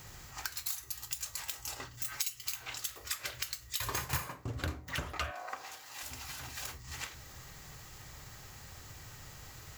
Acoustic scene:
kitchen